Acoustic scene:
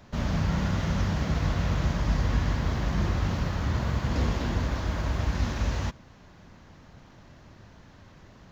residential area